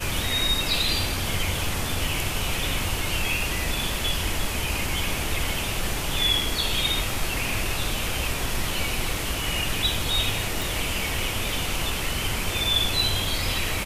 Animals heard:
American Robin, Hermit Thrush